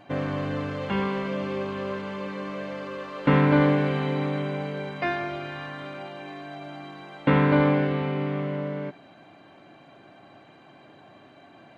pianomotive (with strings)
A calm piano musical motive that can be used as a soundtrack. This version contains simple strings lines to add some complexity.